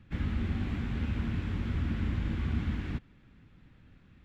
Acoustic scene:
subway station